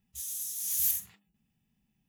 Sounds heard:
hiss